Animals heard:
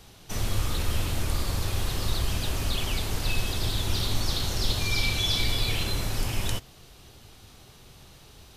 Eastern Wood pewee, Hermit Thrush, Ovenbird, Red-eyed Vireo